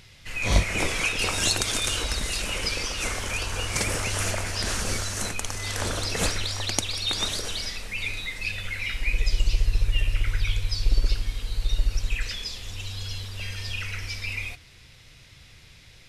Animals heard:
Apapane, Hawaii Amakihi, Iiwi, Omao, Red-billed Leiothrix